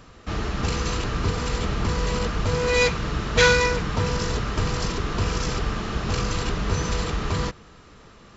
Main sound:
slide rail